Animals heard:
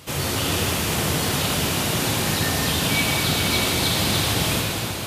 Hermit Thrush, Ovenbird, Red-eyed Vireo, Scarlet Tanager